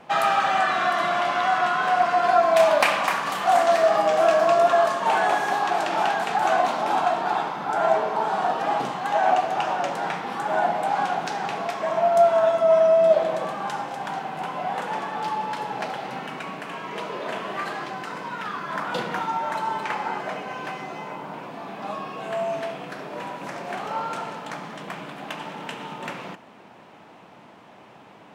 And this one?
in the heat of night (air conditioners noise can be heard) people cheer the victory of the 2008 European Football Cup by Spain, on June 29th.
clapping, football, voice